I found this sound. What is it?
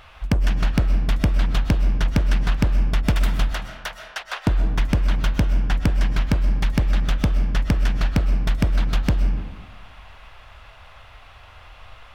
A dark driving drum loop with lots of syncopated components.
[BPM: ]
[Key: F minor]